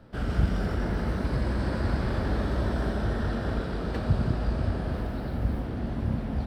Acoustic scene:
residential area